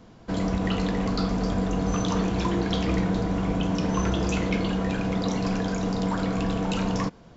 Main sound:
pump